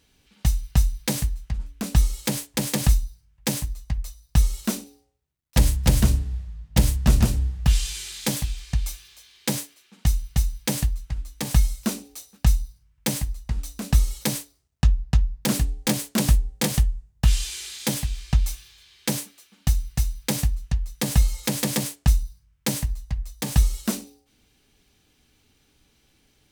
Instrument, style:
drum kit, funk